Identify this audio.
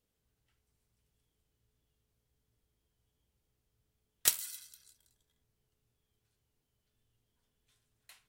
A larger glass bottle of approximately 1 quart closeup while being shot with bb's from 30 feet. I moved the propane grill midway between the microphone and myself and shot through the legs of the stand to baffle some of the gun percussive noise from the recording halfway through session. I did this to try and isolate more of the impact sounds on the bottle and for the added danger element.